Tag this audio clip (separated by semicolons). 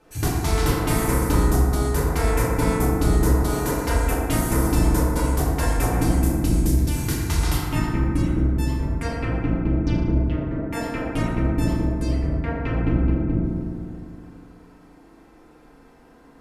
effect; fx; phase; sound; soundboard; sound-effect